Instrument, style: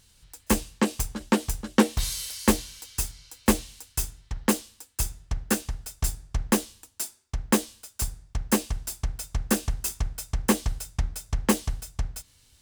drum kit, rock